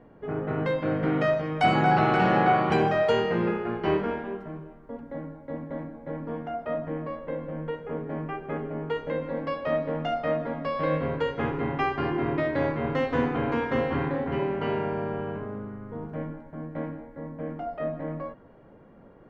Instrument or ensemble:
solo piano